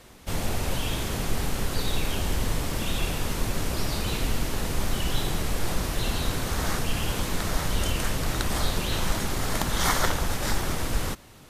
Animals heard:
Red-eyed Vireo